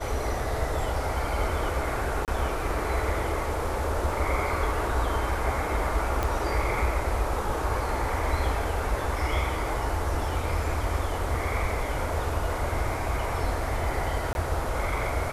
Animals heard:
Song Sparrow